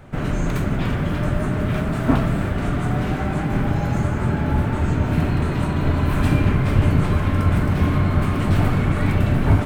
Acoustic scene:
bus